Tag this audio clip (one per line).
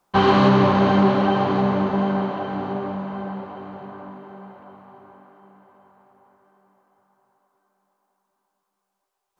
intro
evolving
pad
pads
layered
arpeggiated
sweep